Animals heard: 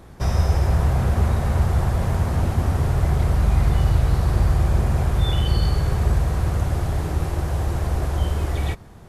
Wood Thrush